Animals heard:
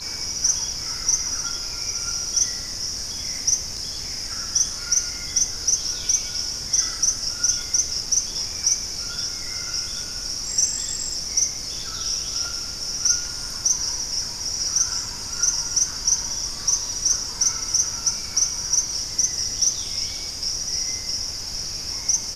Dusky-capped Greenlet, Dusky-throated Antshrike, Gray Antbird, Hauxwell's Thrush, Purple-throated Fruitcrow, Thrush-like Wren, White-throated Toucan